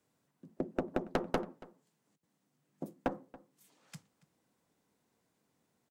Knock on Door
door, Knocking, wooden, wood, knuckles, Knock, soft, finger